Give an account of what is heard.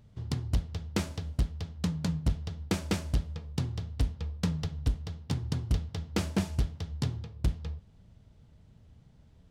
Rock drum loop
My first drum loop created on my Yamaha electronic drums. Recorded into a laptop and then edited in audacity